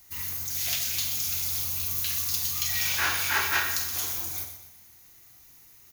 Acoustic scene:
restroom